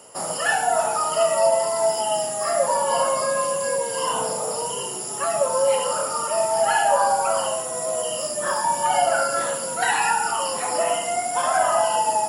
2017-02-08 Dumaguete 1115pm
Recorded with an iPhone in Dumaguete, Philippines. Evening ambiance in the suburbs, particularly of dogs.